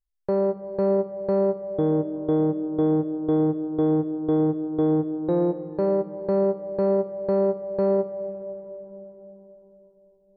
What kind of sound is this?
Retro Music 01b
Made with beepbox!
synth, Retro